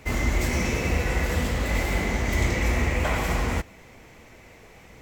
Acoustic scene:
subway station